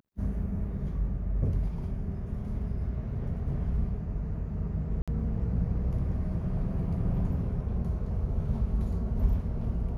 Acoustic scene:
bus